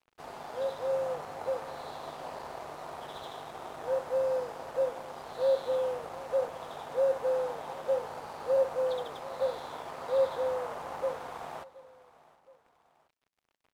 At 7:30 in the morning, a eagle-owl was heard.
bird, eagle-owl, graz, morning